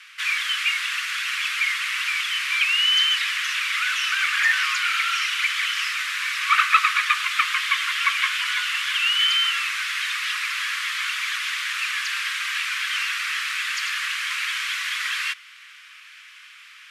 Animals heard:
Blue-naped Mousebird